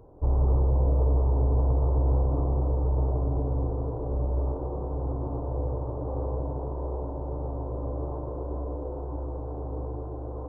cymbal lo03
A few very strange tracks, from a down-pitched cymbal.
processed, strange, noise, cymbal, low, ambience, scream, horror